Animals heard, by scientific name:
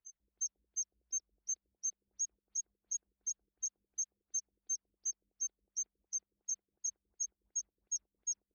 Gryllodinus kerkennensis